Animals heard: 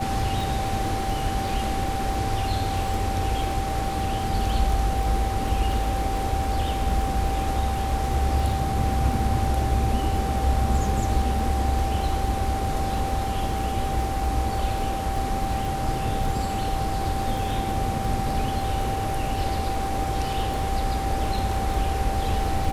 American Robin, Red-eyed Vireo